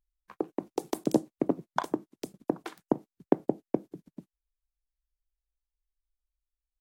Gun-Shells on Carpet 2
Didn't see any clips for bullet shell/casings falling to a carpeted floor, so I made some. Done using 22. shells, a cheap mic and Sound Forge. This is one clip with several shell/casings hitting the carpet. Ideal for fully automatic gun.
Gun, casing, casing-on-carpet, shell